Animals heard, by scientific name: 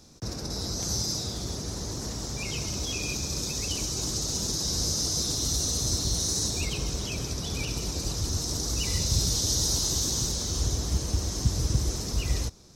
Magicicada cassini